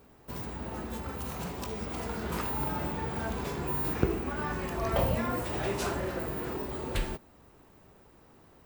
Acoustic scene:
cafe